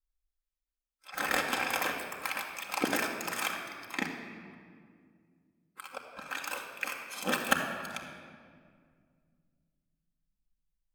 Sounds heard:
crumpling and crinkling